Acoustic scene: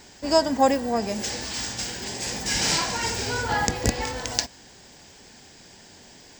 crowded indoor